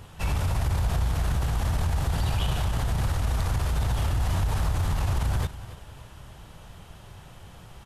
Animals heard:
Red-eyed Vireo